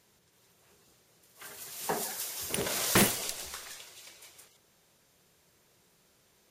Christmas falling over
This is a sound where a tree falls over, and the christmas balls break.
christmas, fall, over, tree